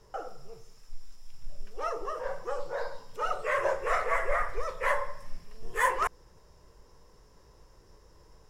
Grabación de ladridos de perros afuera de la capital Ecuador.
animales, aullidos, luz, perros, Tierra